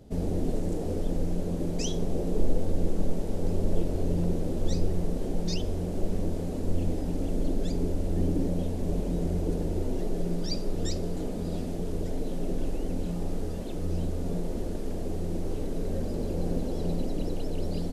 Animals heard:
Hawaii Amakihi